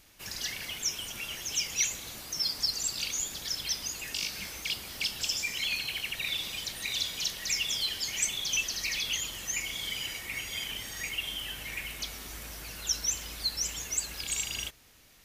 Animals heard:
Amethyst Sunbird, Gray-backed Camaroptera, White-browed Robin-Chat